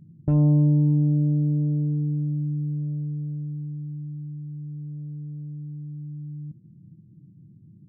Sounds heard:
bass guitar, guitar, plucked string instrument, musical instrument, music